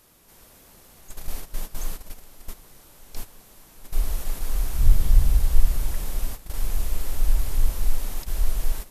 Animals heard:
White-crowned Sparrow, unidentified bird